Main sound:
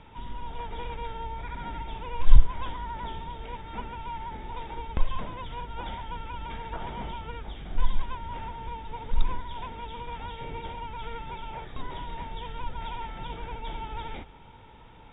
mosquito